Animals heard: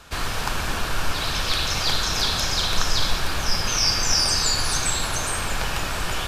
Blackburnian Warbler, Louisiana Waterthrush, Ovenbird